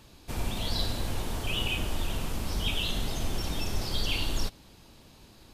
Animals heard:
Indigo Bunting, Red-eyed Vireo